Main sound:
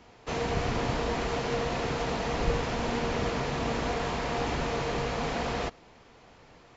fan